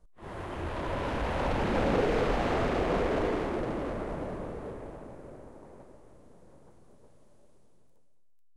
Powerful Starship Rocket Flyby
A powerful multi-engine starship flying by.
airplane, distorted, engine, flyby, powerful, rocket, ship, spaceship, starship, thrusters